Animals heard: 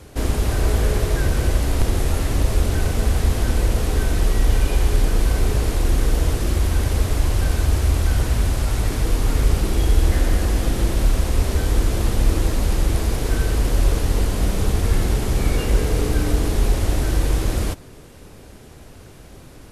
American Crow, Wood Thrush